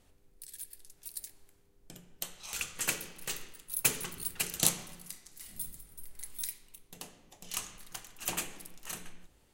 The sound of closing door in a floor hall, then locking with keys.
Recorded with Zoom H4n